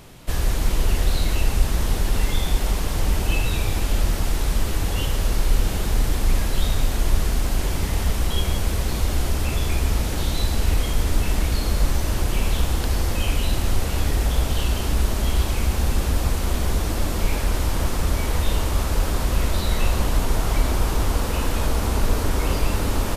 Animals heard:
Red-eyed Vireo